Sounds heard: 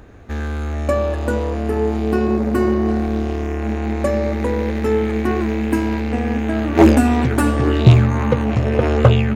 musical instrument, music